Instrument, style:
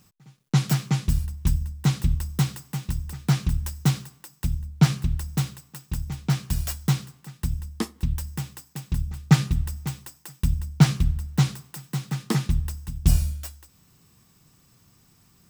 drum kit, funk